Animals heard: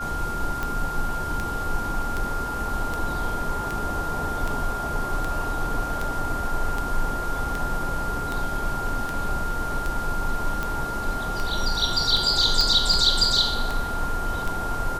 Black-throated Green Warbler, Ovenbird, Red-eyed Vireo